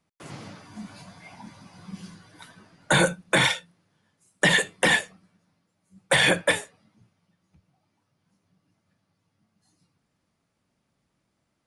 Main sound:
cough